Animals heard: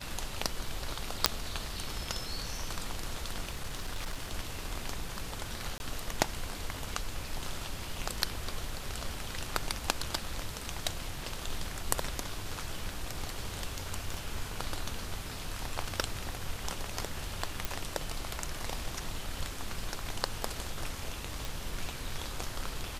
Black-throated Green Warbler, Ovenbird